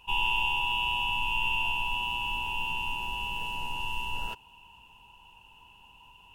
A metal spring hit with a metal rod, recorded in xy with rode nt-5s on Marantz 661. Hit repeatedly